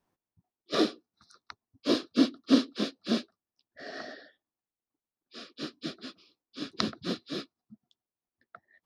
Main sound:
sniff